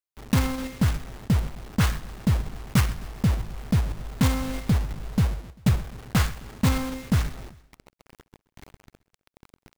Asian Claps Intro 1
a bit of nepali taste is here in this English sounds. Hope you like it. I will try to create for you.
a, nice, nepal, nepali, mix, like, surely, beats, loop, will, ruben